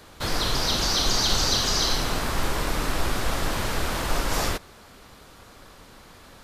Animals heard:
Ovenbird